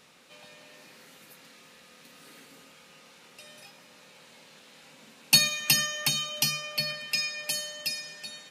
Ding Ding Ding
A metallic dinging sound coming from a small hammer attached to a board of strings. This is a chime-like decoration on a door that makes a nice musical sound when played with.
ding, train, percussion, hitting, incoming, strings, metal